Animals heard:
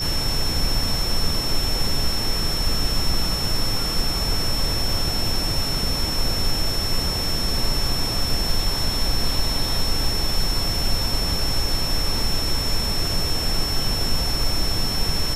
Ovenbird